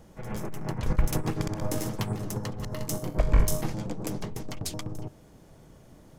Drumloop with gong (in pain)
remix of 'drumloop with gong' (also available), not so static anymore.
drums, glitch, loop, mangled